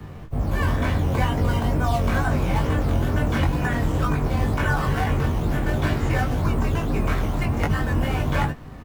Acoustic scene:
car